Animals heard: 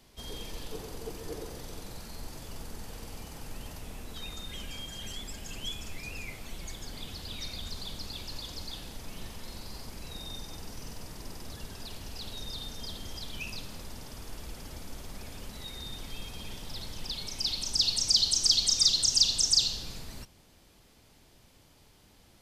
Black-capped Chickadee, Black-throated Blue Warbler, Ovenbird, Red Squirrel, Rose-breasted Grosbeak